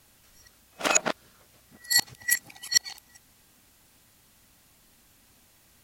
agudos vaso alreves
weird sounds in reverse
glass, reverse